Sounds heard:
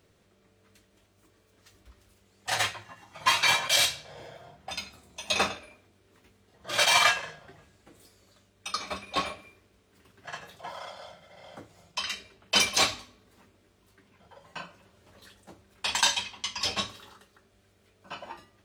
coffee machine, cutlery dishes